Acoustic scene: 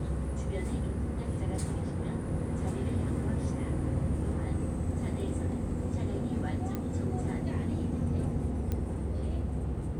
bus